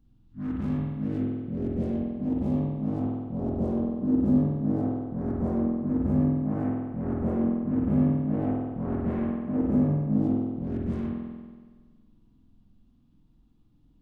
bass resample 6
crazy bass sounds for music production